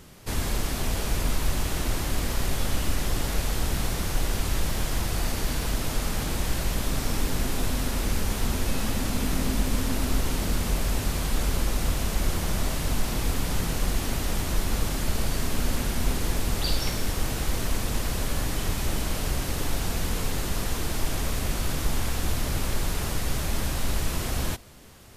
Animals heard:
Acadian Flycatcher